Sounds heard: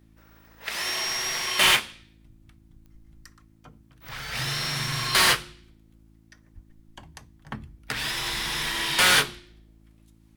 tools